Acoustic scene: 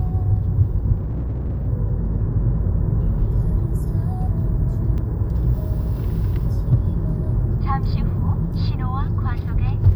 car